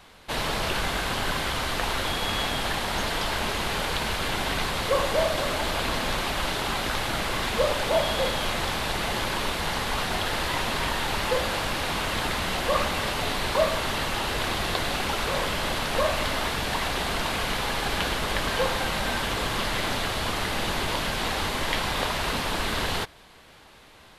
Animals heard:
Dusky-capped Flycatcher